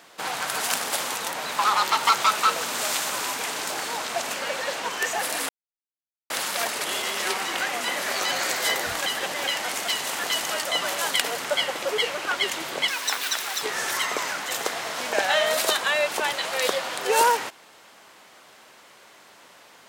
Birds in the park 3
Birds in a park recorded on Zoom H4
Ambiance, Birds, City, Countryside, Ducks, Movie, outside, Park, Passing, People, Public